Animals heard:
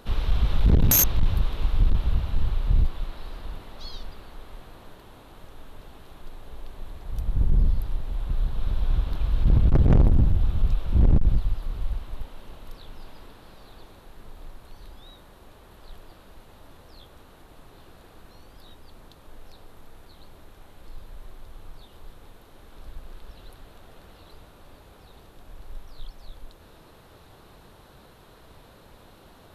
Eurasian Skylark, Hawaii Amakihi